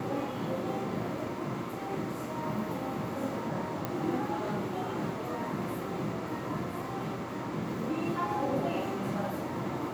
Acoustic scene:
crowded indoor